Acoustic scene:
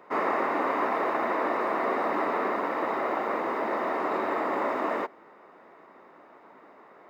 street